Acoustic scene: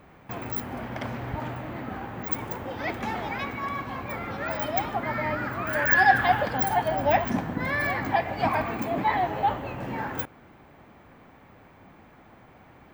residential area